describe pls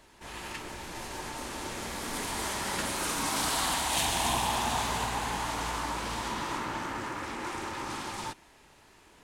WET STREET
Ambiance d'une rue par temps de pluie (passages de voiture). Son enregistré avec un ZOOM H4N Pro et une bonnette Rycote Mini Wind Screen.
Street ambiance with rain (car passages). Sound recorded with a ZOOM H4N Pro and a Rycote Mini Wind Screen.
wet, city, vehicle, street, wet-road, road, ambiance, car, wet-street